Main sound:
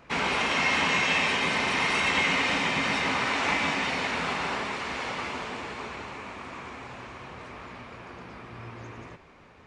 train